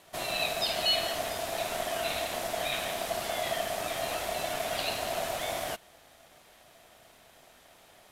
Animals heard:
American Robin, Hermit Thrush